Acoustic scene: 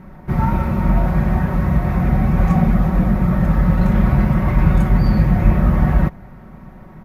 residential area